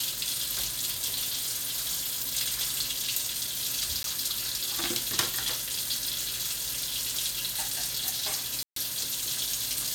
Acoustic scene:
kitchen